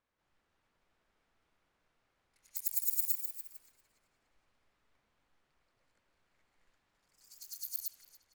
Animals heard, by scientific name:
Parnassiana coracis